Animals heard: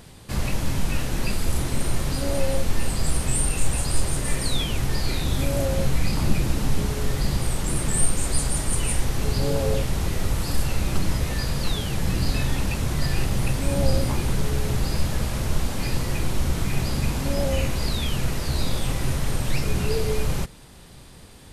Chestnut-capped Brushfinch, Rufous-collared Sparrow, unidentified bird